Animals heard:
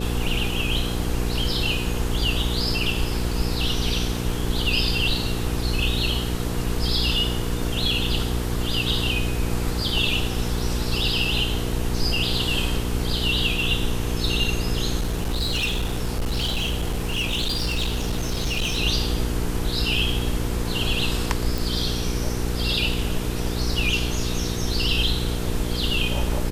Black-throated Green Warbler, Golden-crowned Kinglet, Northern Parula, Red-eyed Vireo, Yellow-rumped Warbler